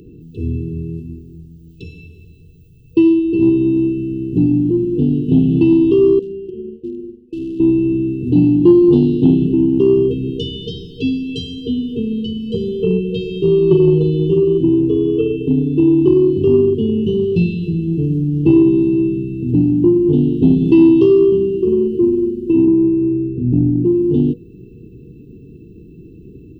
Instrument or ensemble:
solo piano